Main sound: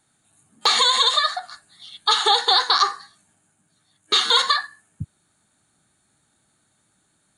laughter